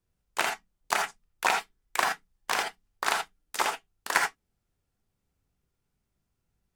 It was recorded by professionals in the studio.
Recorded with Pro Tools 9, interface digidesign 192, mic neumann u87.
Kiev, Ukraine.
claps, clap, pop, percussion, drums